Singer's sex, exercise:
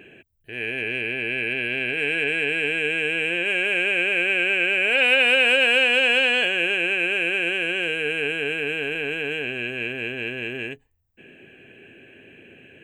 male, arpeggios